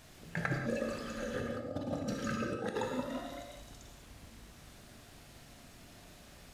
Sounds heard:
sink (filling or washing), domestic sounds and home sounds